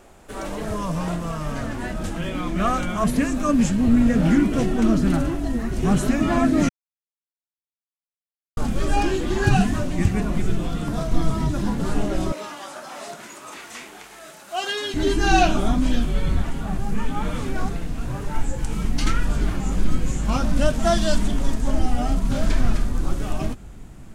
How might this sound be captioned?
stallholders sell their stuff
recorded Turkey/Istanbul/Salı Pazarı/
baran gulesen
bazaar, stallholder